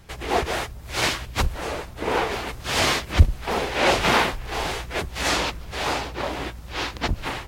shuffling in tennis shoes on carpet
Two people working quietly on carpet while wearing tennis shoes.